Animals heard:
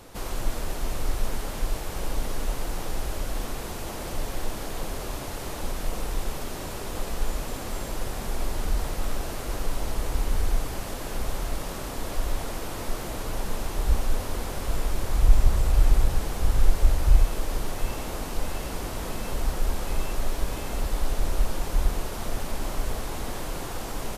Golden-crowned Kinglet, Red-breasted Nuthatch